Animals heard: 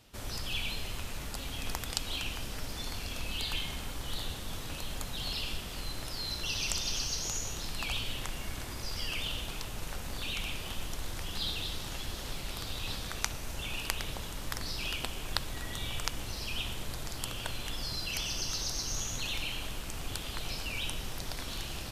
Black-throated Blue Warbler, Red-eyed Vireo, Wood Thrush